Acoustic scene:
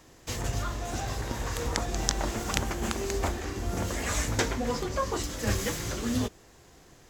elevator